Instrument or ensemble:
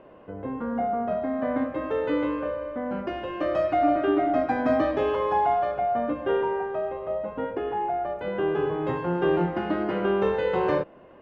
solo piano